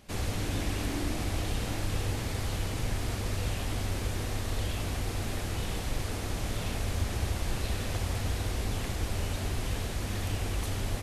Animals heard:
Red-eyed Vireo